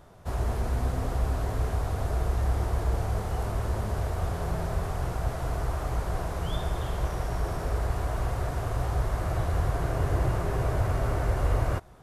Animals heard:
Eastern Towhee